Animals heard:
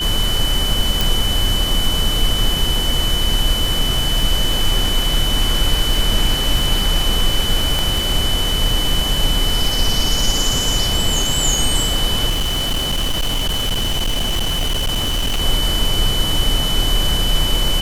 Black-and-white Warbler, Northern Parula